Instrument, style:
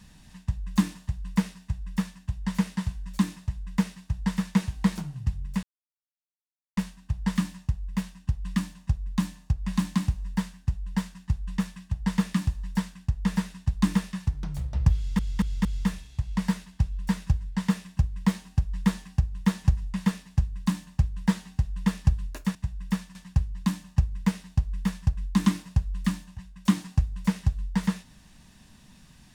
drum kit, rock